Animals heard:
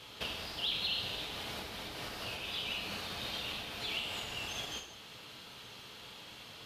Black-and-white Warbler, Red-eyed Vireo